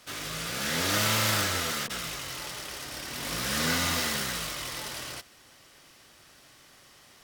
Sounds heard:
motor vehicle (road), vehicle